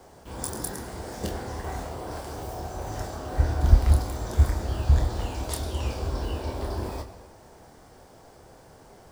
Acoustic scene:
park